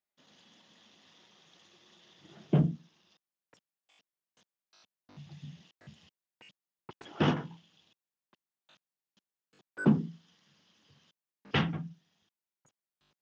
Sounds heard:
running water, vacuum cleaner, wardrobe drawer open close